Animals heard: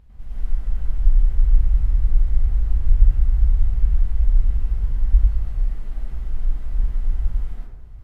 Black-throated Green Warbler